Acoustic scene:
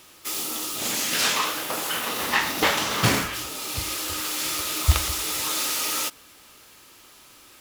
restroom